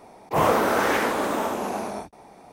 cell screams 11
Short processed samples of screams